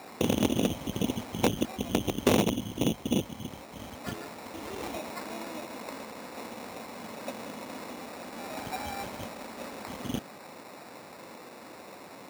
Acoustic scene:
residential area